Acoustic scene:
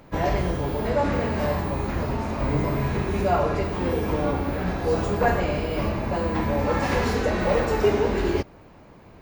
cafe